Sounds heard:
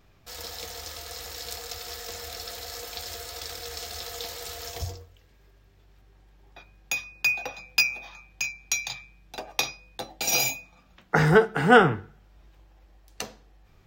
cutlery dishes, light switch, running water